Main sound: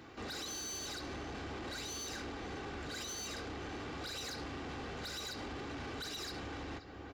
slide rail